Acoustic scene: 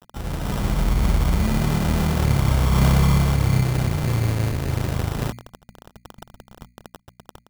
street